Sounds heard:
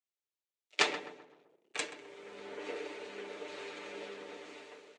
engine